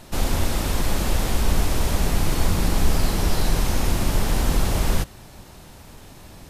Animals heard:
Black-throated Blue Warbler